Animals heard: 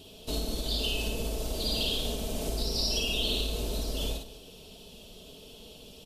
Eastern Phoebe, Red-eyed Vireo